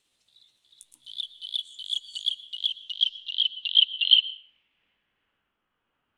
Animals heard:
Yellow-breasted Apalis